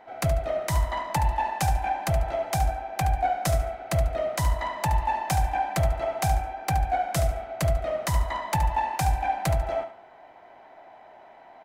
Fainted Music Jam